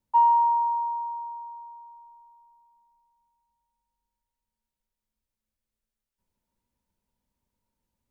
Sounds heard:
mallet percussion, percussion, musical instrument, music